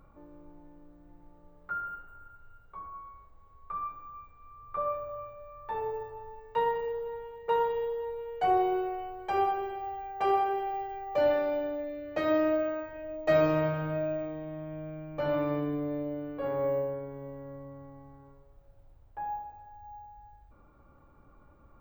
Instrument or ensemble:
solo piano